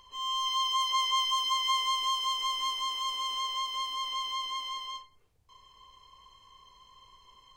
violin arco vib C5
violin arco vibrato
arco, vibrato, violin